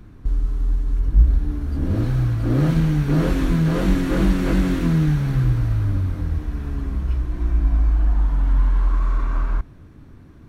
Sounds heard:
idling, accelerating and revving and vroom, car, motor vehicle (road), vehicle, engine